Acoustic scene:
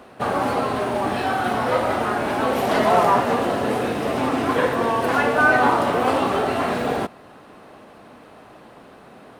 subway station